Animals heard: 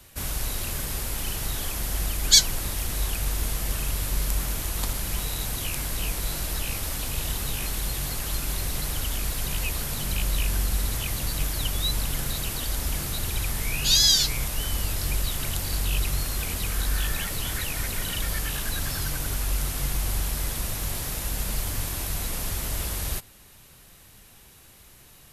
Erckel's Francolin, Eurasian Skylark, Hawaii Amakihi, House Finch